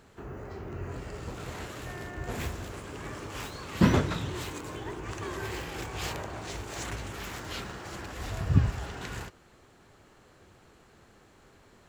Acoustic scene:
park